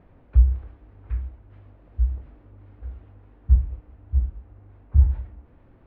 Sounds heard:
footsteps